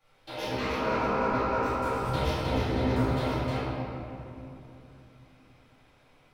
Psy Trance Loop 145 Bpm 10
goa, Loop, Psy, psytrance, Trance